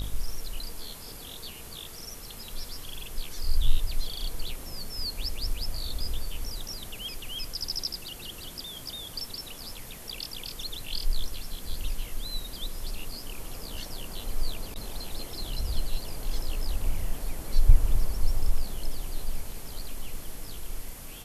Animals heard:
Eurasian Skylark, Hawaii Amakihi